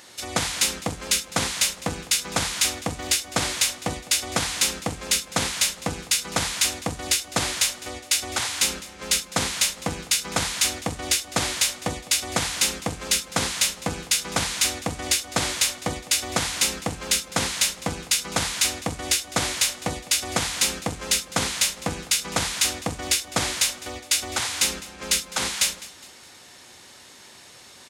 90´s minor chord house tecno loop pattern
Made in FL 11, used Proteus VX with a 909 kit. Simple chord progression, very 90s, Chicago.
loop, chord, techno, house, pattern, minor